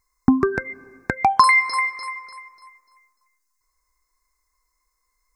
131659 bertrof game-sound-intro-to-game & 80921 justinbw buttonchime02up 7
chime, sounds, attention